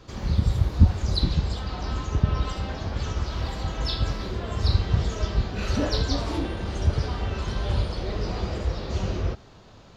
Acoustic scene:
subway station